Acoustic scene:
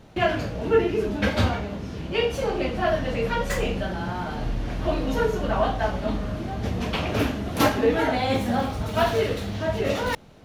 cafe